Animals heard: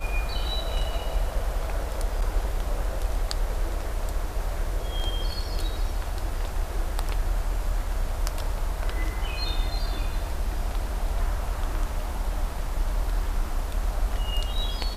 Hermit Thrush